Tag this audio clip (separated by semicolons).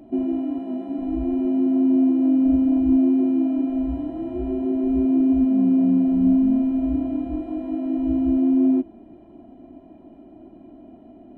Halloween; synthesizer; experimental; atmosphere; drone; radiophonic; haunted; sci-fi; space; 60s; 50s; sinister; 70s; spooky; weird; confusion; terrifying; groovebox; fx; terror; science-fiction; horror; creepy; dark